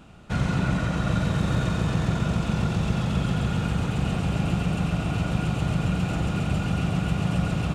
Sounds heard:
accelerating and revving and vroom, engine